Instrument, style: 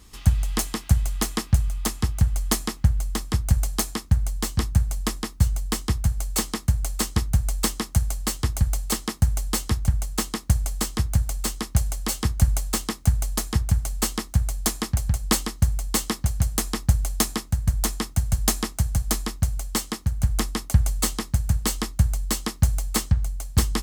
drum kit, afrobeat